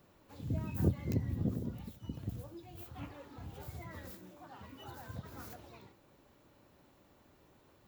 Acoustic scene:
residential area